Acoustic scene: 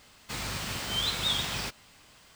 park